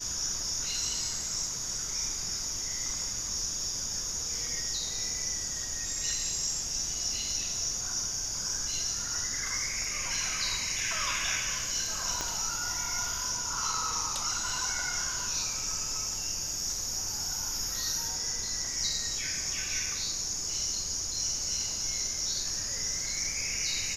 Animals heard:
Black-faced Antthrush, Buff-breasted Wren, Cobalt-winged Parakeet, Hauxwell's Thrush, Mealy Parrot, Plumbeous Antbird, Ruddy Quail-Dove, Thrush-like Wren